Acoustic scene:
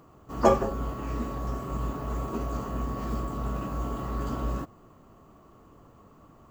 kitchen